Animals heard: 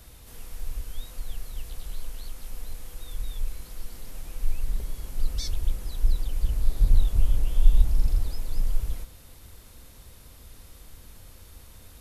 Eurasian Skylark, Hawaii Amakihi